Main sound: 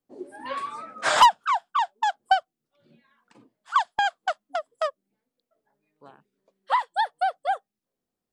laughter